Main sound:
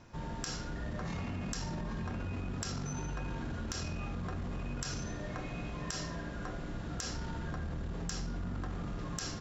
valve